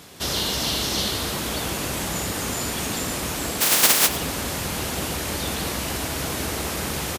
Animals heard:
Blackburnian Warbler, Ovenbird, Red-eyed Vireo